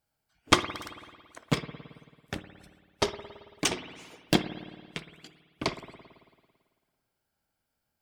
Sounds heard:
walk and footsteps